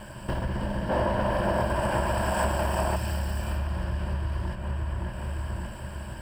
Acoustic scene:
street